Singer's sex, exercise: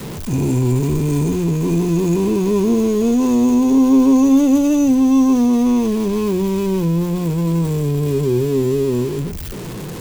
male, scales